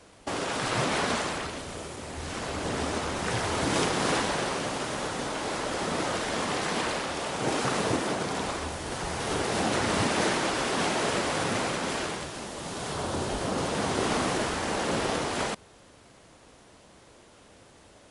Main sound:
waves